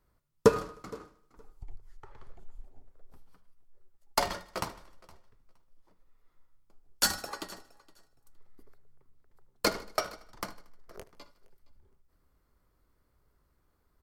Metal cans - clinking
Metal cans being thrown into a plastic recycle bin.
clink, can, clinking, clanking, percussion, hit, aluminum, cans, metallic, tin, clatter